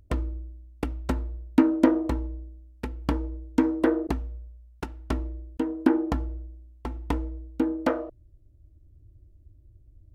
djembe grooves fanga 120bpm
This is a basic Fangarhythm I played on my djembe. Recorded at my home.
africa, djembe, drum, ghana, percussion, rhythm